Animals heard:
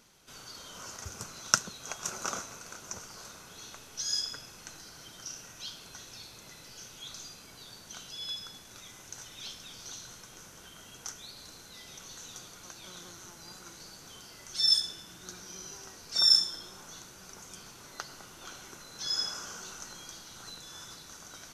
Apapane, Hawaii Amakihi, Hawaii Creeper, Iiwi